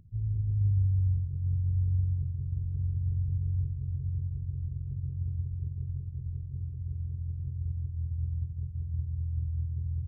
508 Horse power Chevy Camero random engine revs pulls in and parks revs again.
Idle, parking, Engine, Rev